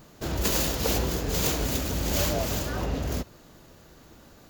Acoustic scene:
residential area